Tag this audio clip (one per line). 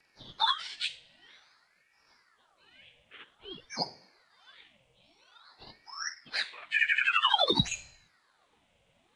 birds
field-recording
spring
donana
forest
nightingale